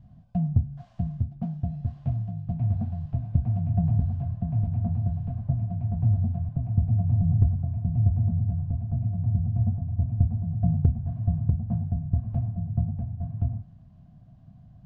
Jazz Voktebof Dirty
these are some new drumloops i have to get rid of.